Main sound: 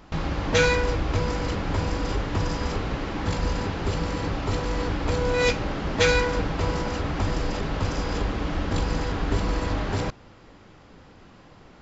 slide rail